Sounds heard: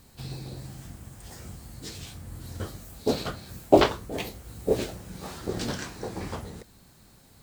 footsteps